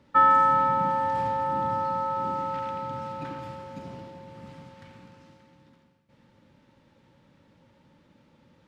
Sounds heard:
percussion, musical instrument, music